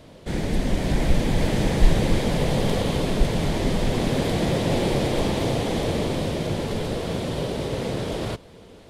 WindDec14th20154AM
A bunch of gusts as a warm moist mass of air from the south steamrolls over southern Illinois on, believe it or not, December 14th 2015. The temperature outside when I recorded this was 65 degrees! Not quite the norm for this time of year. Recording made with the Handy Zoom H4N recorder using the internal microphones.
winter, wind, field-recording, nature, bleak, weather, gusts